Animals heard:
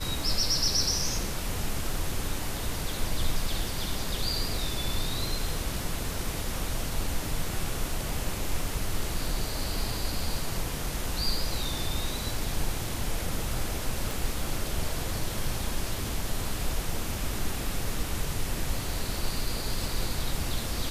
Black-throated Blue Warbler, Eastern Wood pewee, Ovenbird, Pine Warbler